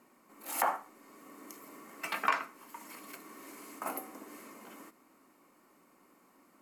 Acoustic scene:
kitchen